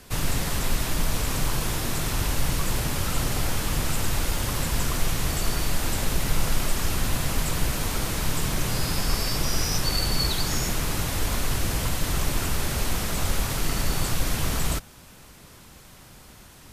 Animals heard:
Black-throated Green Warbler